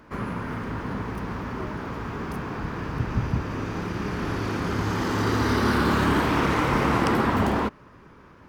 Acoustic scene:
street